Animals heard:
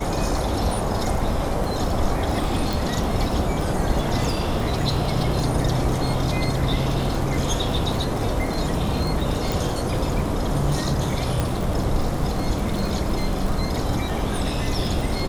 unidentified bird